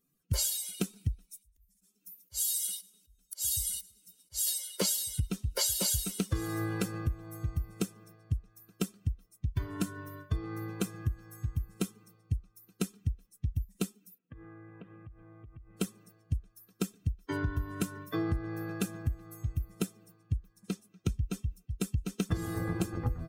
Entree Special Request
You've got 1 minute and forty-nine seconds (1:49) to tell your dramatic story. Recorded with a Yamaha keyboard using Audacity.
My first recording.
anxious, background, drama, dramatic, filler, suspense, thrill